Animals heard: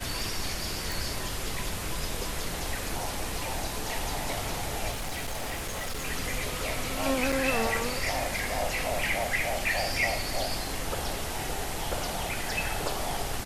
Hartlaub's Turaco, Yellow-whiskered Greenbul